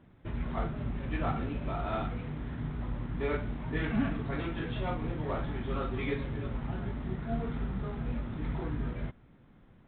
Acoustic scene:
restaurant